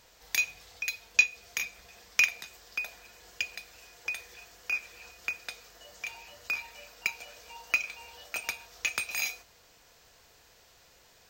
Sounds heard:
bell ringing, cutlery dishes, running water